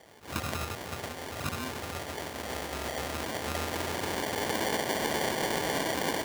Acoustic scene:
street